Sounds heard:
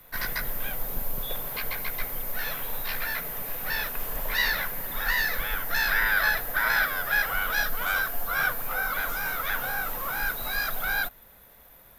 gull and seagull, bird vocalization and bird call and bird song, bird, wild animals, animal